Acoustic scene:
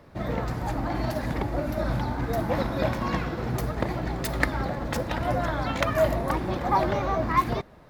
park